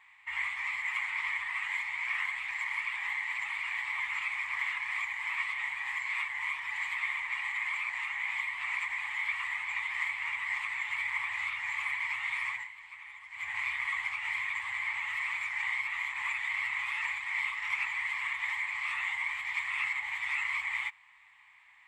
Frogs at night croaking in marsh. Recorded in Vernon BC 5/4/17 on a Zoom H6.